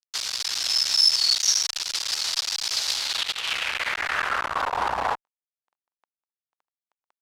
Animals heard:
Black-throated Green Warbler